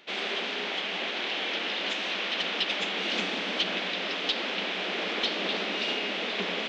AMB S Ext Flagpole Wind Birds
This is a nice recording of a flagpole in front of the country court house. Birds and wind, and the occasional clank of the rope on the pole.
Recorded with: Fostex FR2Le, AT BP 4025 stereo mic
clank, cloth, flag, flagpole, rope